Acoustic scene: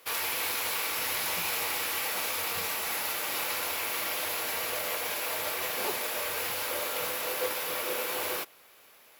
restroom